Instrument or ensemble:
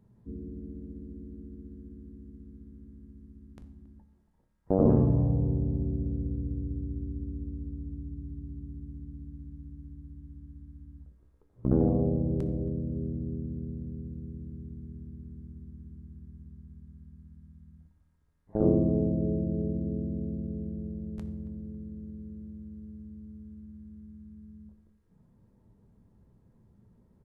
electric guitar